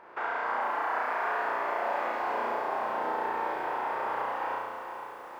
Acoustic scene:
street